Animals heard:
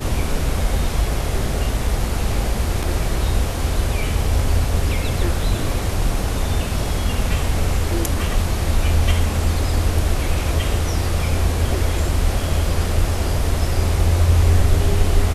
Common Grackle